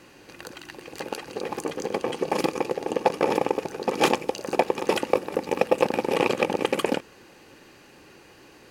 Hotel Coffeemaker 0322
Single-cup hotel room coffeemaker with drips pouring into plastic cup, pulses of steam and steam spurt at end.
liquid, steam